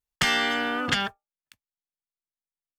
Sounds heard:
electric guitar, guitar, plucked string instrument, musical instrument, music